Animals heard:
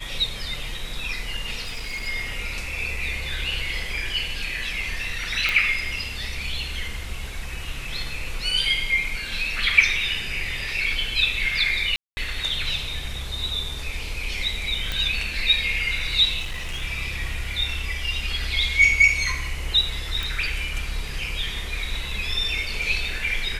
Apapane, Iiwi, Omao, Red-billed Leiothrix